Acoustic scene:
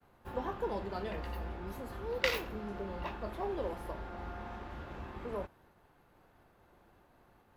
restaurant